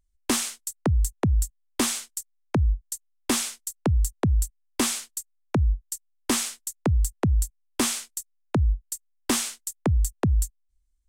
Loop 160 BPM 8 BARS
snare, house, glitch, bpm, kick, dubstep